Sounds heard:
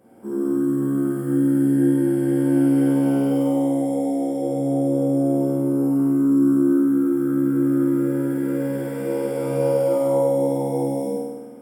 singing, human voice